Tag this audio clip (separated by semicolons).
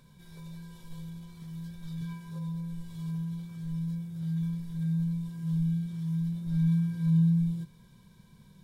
bell; bowl; brass; bronze; chime; clang; ding; drone; gong; harmonic; hit; meditation; metal; metallic; percussion; ring; singing-bowl; strike; tibetan; tibetan-bowl; ting